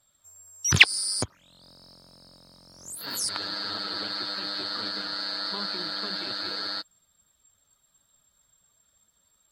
Radio Noises & Blips
some "natural" and due to hardware used radio interferences
interferences, radio